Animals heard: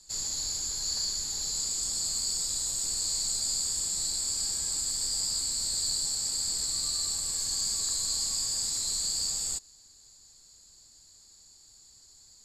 Amazonian Pygmy-Owl, Little Tinamou